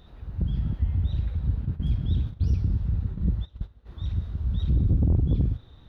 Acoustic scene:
residential area